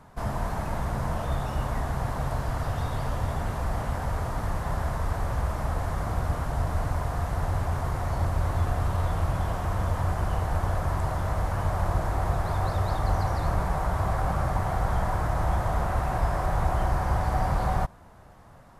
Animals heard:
Yellow Warbler